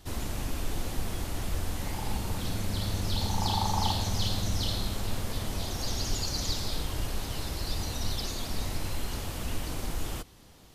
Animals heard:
Black-throated Blue Warbler, Chestnut-sided Warbler, Hairy Woodpecker, Ovenbird